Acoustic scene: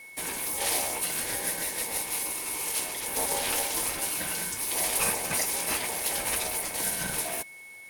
kitchen